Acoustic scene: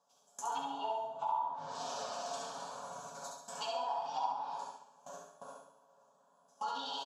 elevator